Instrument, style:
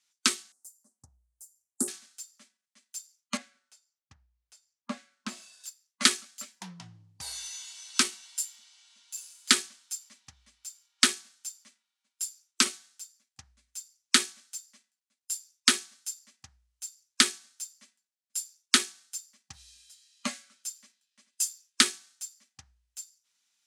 drum kit, country